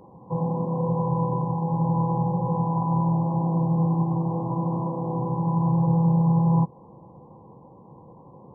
wind ambient synth
small ambient drone
nothing special to tell here about it :)
ambient, drone, noise, synth, white, wind